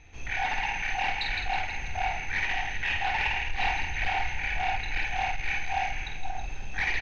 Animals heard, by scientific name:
Boana raniceps, Dendropsophus nanus